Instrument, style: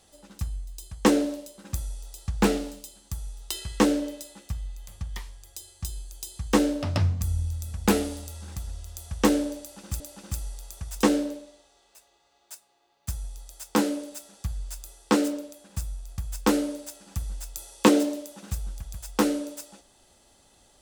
drum kit, rock